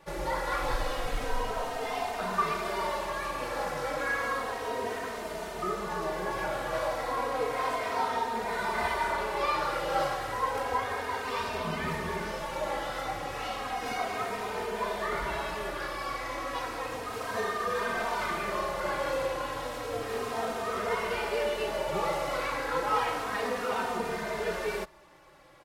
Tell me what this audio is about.
At the Swim Center, Natatorium, Berlin
Im Schwimmbad, Hallenbad, Berlin
Dans une piscine intérieure, Berlin
In una piscina coperta, Berlino
En una piscina cubertina, Berlín
family, water, pool, swimming, center, Berlin, swim, natatorium